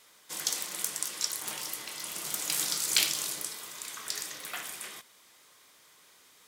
In the shower recorded on DAT (Tascam DAP-1) with a Sennheiser ME66 by G de Courtivron.
bathroom, field, recording, shower